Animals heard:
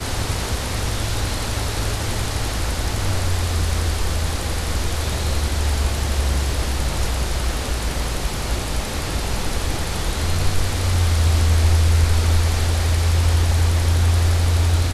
Eastern Wood-Pewee